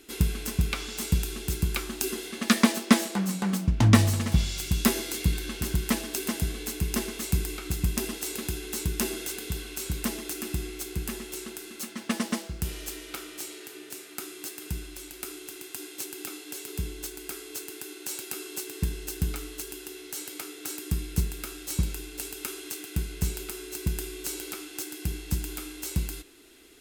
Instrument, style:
drum kit, jazz